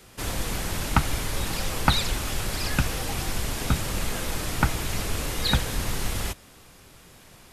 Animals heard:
Parrot-billed Sparrow